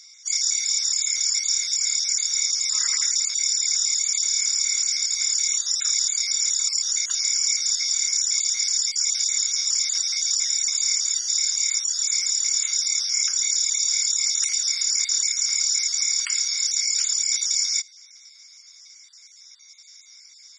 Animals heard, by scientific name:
Boana albopunctata